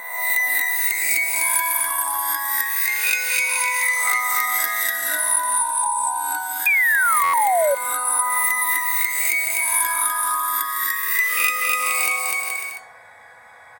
hilltop tea musicbox
Two cycles of music box melody. That music box came to me in a decorative Hilltop tea can.
Recorded by Sony Xperia C5305.